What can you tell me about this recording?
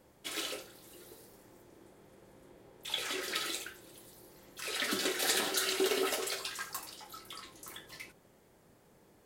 Dumped some old homemade soup out and decided, hey, this is a good chance to make a sound file :)
Great for someone being sick [out of either end]; simply add your own grunts and groans or whatever...